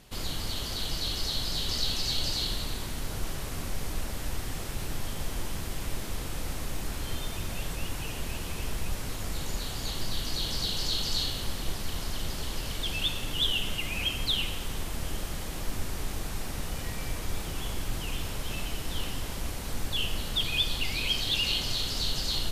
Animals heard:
Ovenbird, Scarlet Tanager, Tufted Titmouse, Wood Thrush